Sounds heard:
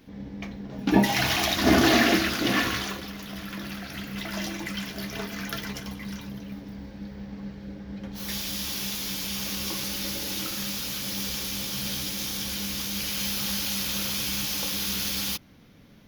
running water, toilet flushing